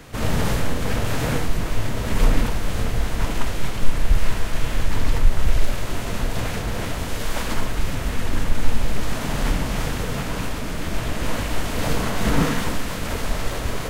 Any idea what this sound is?
Marseille - NagraVI + QTC50
Field-recording, Sea